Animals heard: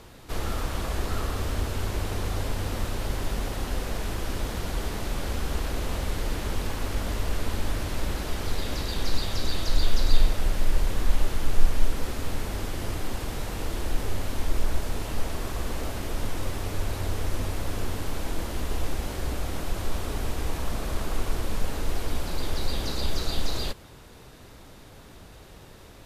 American Crow, Ovenbird